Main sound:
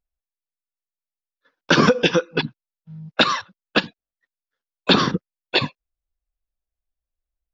cough